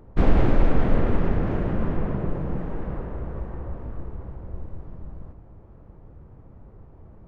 ExplosionBombBlastAmbient8-DRemix
A totally synthetic explosion sound created by mixing (with altered envelopes and panning) some other sounds from this series -- those named similarly but with numbers 8, 9, A, B, C, and D.
blast, bomb, good, gun, synthetic